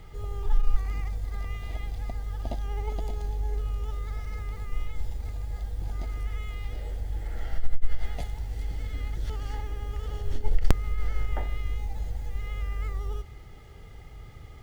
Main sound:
mosquito